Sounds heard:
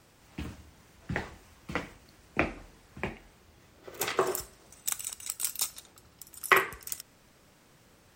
footsteps, keychain